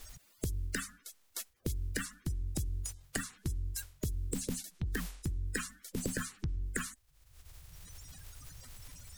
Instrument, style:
drum kit, rock